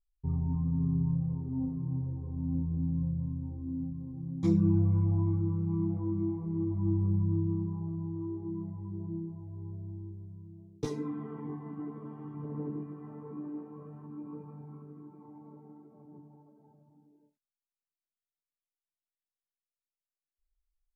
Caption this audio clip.
Hypo-Strings-150bpm
Low-budget Synth-String loop.
Nothing special.
FL Studio - Sytrus.
11. 12. 2015.
electronic, loop, string, synth, synthesizer